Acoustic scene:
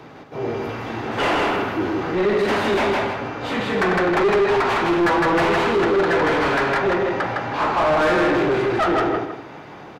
restaurant